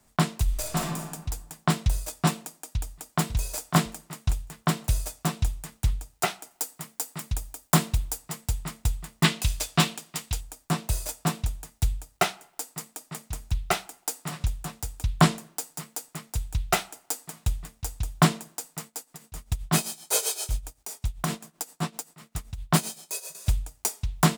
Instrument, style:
drum kit, funk